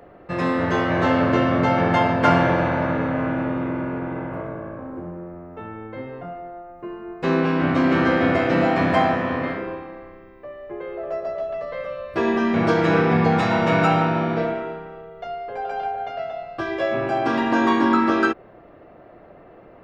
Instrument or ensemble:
solo piano